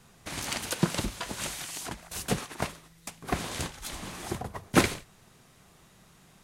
Rummaging in closet
clatter, objects, random, rumble